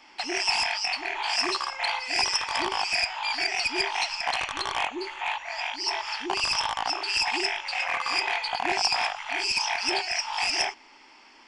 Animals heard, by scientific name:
Boana raniceps, Dendropsophus minutus, Leptodactylus labyrinthicus, Phyllomedusa sauvagii, Physalaemus albonotatus, Scinax fuscovarius